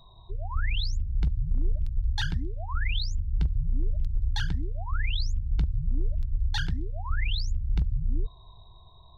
8bit110bpm-09
The 8 Bit Gamer collection is a fun chip tune like collection of comptuer generated sound organized into loops
atari, com, Bit, loop, 8, game